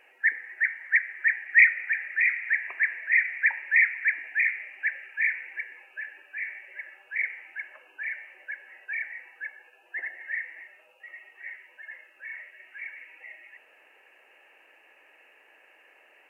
bee-eater.single
Single bee-eater singing. Background of cycadas filtered out /abejaruco solitario, tras filtrar el fondo de chicharras